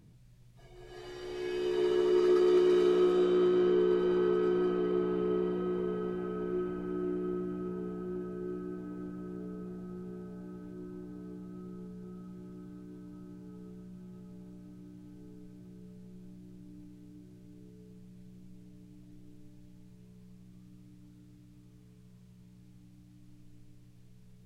Cymbal Swell 103
bowed cymbal swells
Sabian 22" ride
clips are cut from track with no fade-in/out.
ambiance, atmosphere, soundscape, bowed-cymbal, Sabian, overtones, ambient